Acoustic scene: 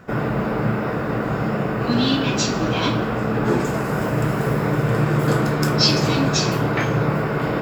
elevator